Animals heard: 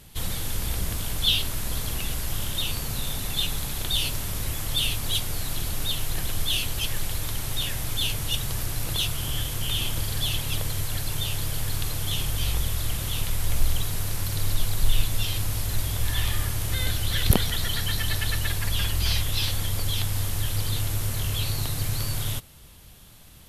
Erckel's Francolin, Hawaii Amakihi